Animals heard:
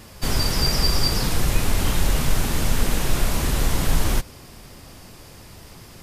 Swainson's Thrush, Yellow-rumped Warbler